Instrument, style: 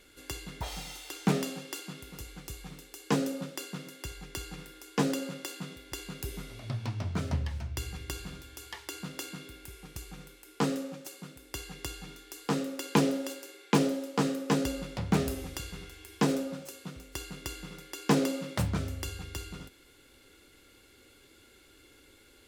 drum kit, afrocuban